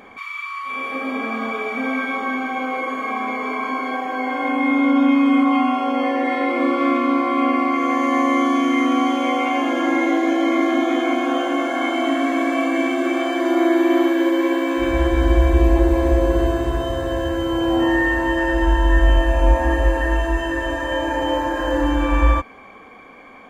Nightmare Sequence
A short section of electronic music created in Logic with Sculpture soft synth, mastered yet fully dynamic and ready to go. Enjoy!
Brass, Creepy, Dissonant, Dream-sequence, Eerie, Headache, Horror, Nightmare, Pain, Pitch-Bend, Reverb, Scary, Semi-tone, sinister, Soft-Synth, Spooky, Strange, Strings, Sub, Subversive, Synthetic, Troubling, Uncomfortable